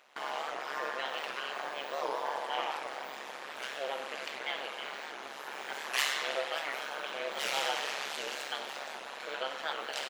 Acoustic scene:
crowded indoor